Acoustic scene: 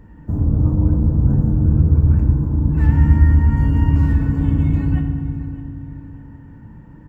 car